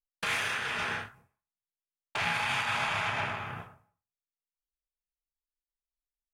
Breathing Industrial Game: Different breathing with some distortion. Sampled into Ableton using distortions like Trash2, compression using PSP Compressor2. Recorded using a SM58 mic into UA-25EX. Crazy sounds is what I do.